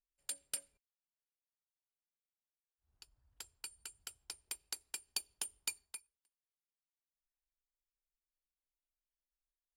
14GNechvatalovaJ-chisel
middle distance, outdoors
close distance outdoors
Recorded on ZOOM H1 recorder
CZ, Czech, differt-anngle-knocking-on-concrete, knocking-on-concrete, Pansk, Panska, three-knocks